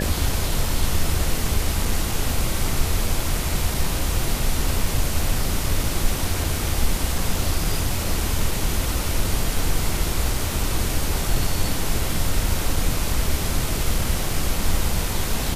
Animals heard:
Black-throated Green Warbler, Ovenbird